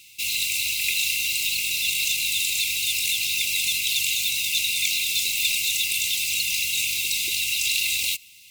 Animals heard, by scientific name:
Eugryllodes escalerae